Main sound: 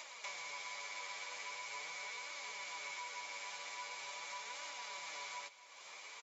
pump